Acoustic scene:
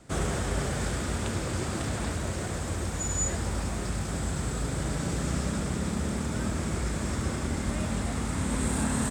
street